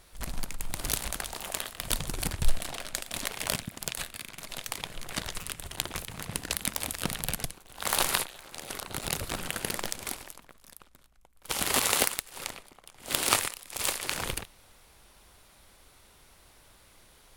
Chipbag and eating chips
Miked at 3-4" distance.
Bag of chips compressed and crushed; chips eaten.